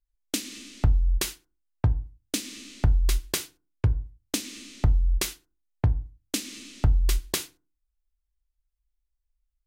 minimal drumloop no cymbals
acid, beats, club, dance, drop, drumloops, dub-step, electro, electronic, glitch-hop, house, loop, minimal, rave, techno, trance